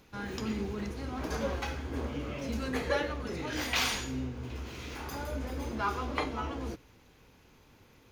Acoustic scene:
restaurant